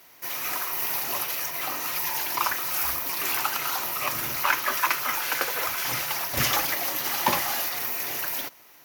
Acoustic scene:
kitchen